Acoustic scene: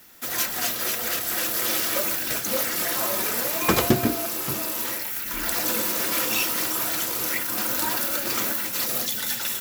kitchen